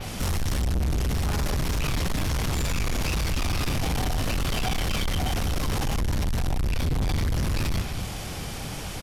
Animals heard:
Brown Jay